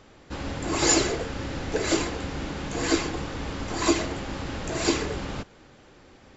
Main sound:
slide rail